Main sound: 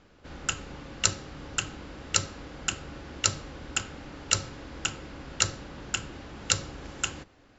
valve